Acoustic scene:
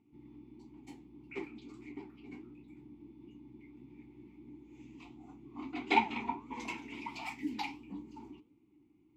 kitchen